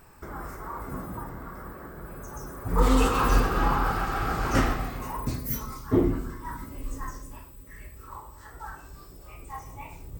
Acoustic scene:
elevator